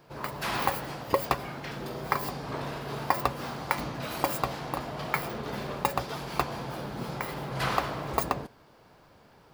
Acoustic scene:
restaurant